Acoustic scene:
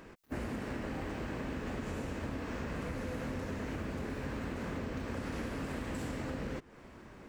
subway station